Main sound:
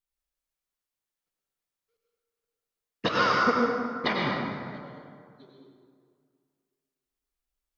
cough